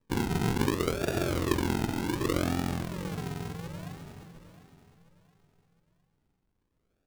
The devil inside of me!
Recorded with Zoom H2. Edited with Audacity.